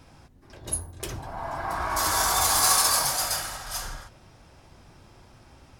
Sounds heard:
sliding door, door, domestic sounds and home sounds